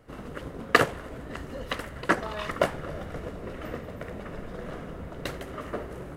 12.02.2011: about 14.00. Kutrzeby street park with a Poznan Army Monument. Poznan in Poland. sound event: a group of skates is riding skateboards.
click, field-recording, poland, poznan, skates, street